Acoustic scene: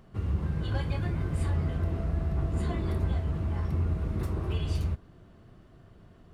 subway